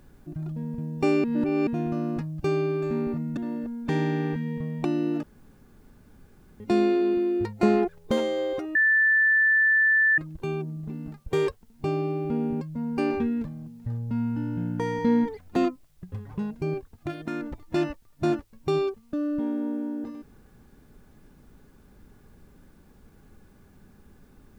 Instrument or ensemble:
acoustic guitar